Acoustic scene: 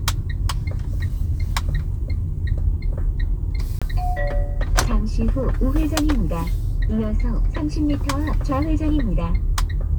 car